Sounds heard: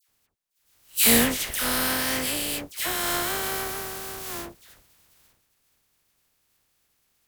female singing, human voice, singing